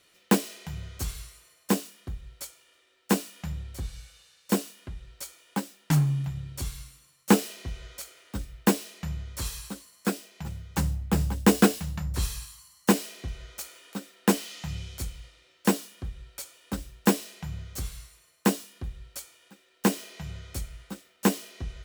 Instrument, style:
drum kit, rock